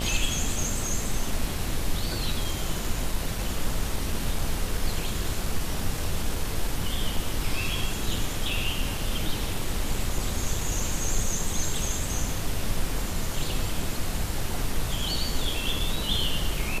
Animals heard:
Black-and-white Warbler, Eastern Wood pewee, Hairy Woodpecker, Red-eyed Vireo, Scarlet Tanager